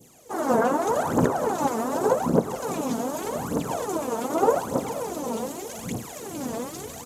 br Thunder1
Recorded in Colorado mountains with some great echos.
field-recording, thunder